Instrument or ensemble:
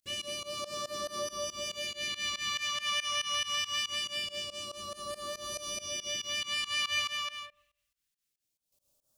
cello